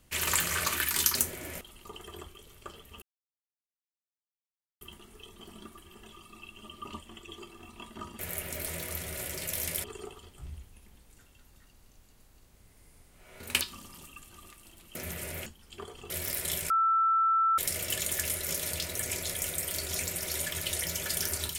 Tap Running & water draining in sink
A tap being turned on and off, with water draining at the end. Some handling noise in places, sorry about that. Has been recorded using a filter at 115Hz.
Sink, Tap, Bathroom